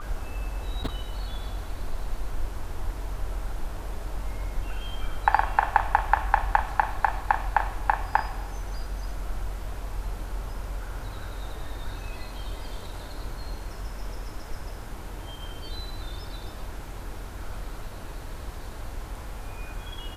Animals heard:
American Crow, Hermit Thrush, Winter Wren, Yellow-bellied Sapsucker